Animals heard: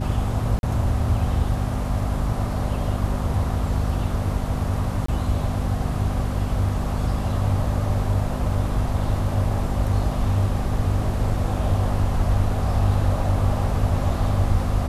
Red-eyed Vireo